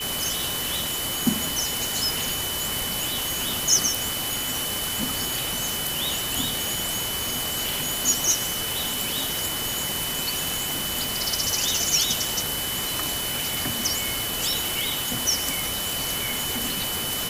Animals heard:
Little Weaver, Red-backed Scrub-Robin